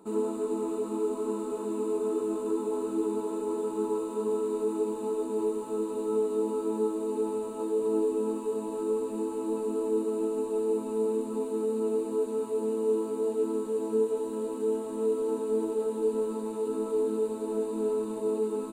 Drone Normal
A Paul Stretched Version of the choral drone.
These are recordings of a small female choir group I recorded for a college film back in 2012. I uploaded the cleanest takes I got, room noise is there but isn't terrible.
effects, Singing, Chorus, Vocal, PaulStretch